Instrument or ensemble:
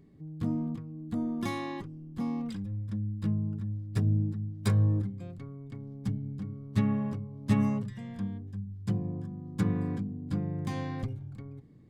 acoustic guitar